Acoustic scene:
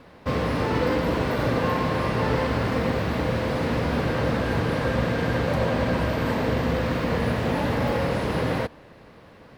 subway station